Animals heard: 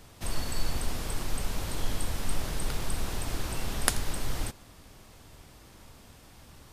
Black-throated Green Warbler, Unknown